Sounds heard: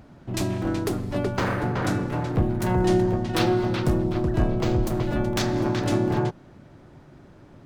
keyboard (musical), musical instrument, music